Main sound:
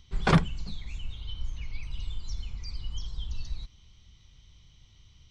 train